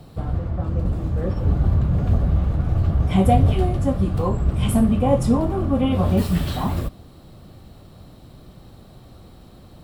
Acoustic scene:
bus